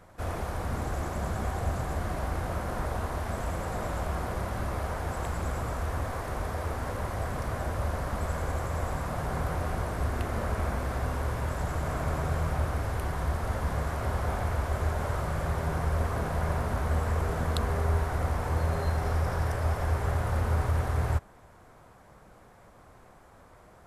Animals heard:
Black-capped Chickadee, unidentified bird